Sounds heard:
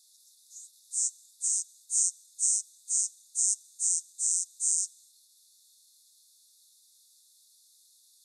insect, wild animals, animal